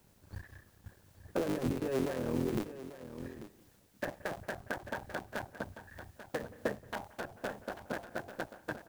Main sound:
laughter